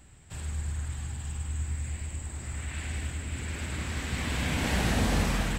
sample pack.
The three samples in this series were recorded simultaneously (from
approximately the same position) with three different standard stereo
microphone arrangements: mid-side (mixed into L-R), X-Y cardioid, and
with a Jecklin disk.
The 2'40" recordings capture automobile traffic passing from right to left
and left to right directly in front of the microphone
on a country road in New Jersey (USA) on September 9, 2006. There
is considerable ambient sound audible, mostly from a proliferation of crickets.
This recording was made with a Rode NT4 X-Y stereo microphone (with
a Rycote "Windjammer") connected to a Marantz PMD-671 digital
x-y, xy, nt4, rode, traffic, cars, country-road, crickets, field-recording, road